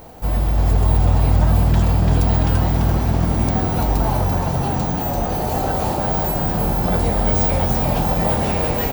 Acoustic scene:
bus